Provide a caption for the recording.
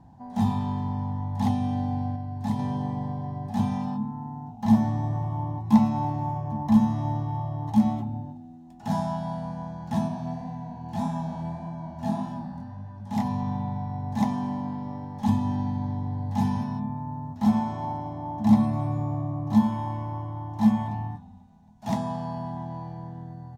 Three chords of a guitar played repetedly